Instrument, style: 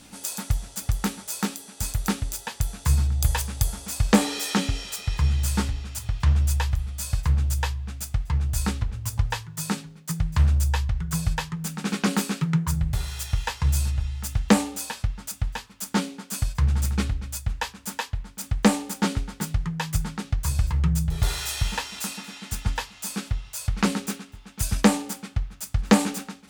drum kit, jazz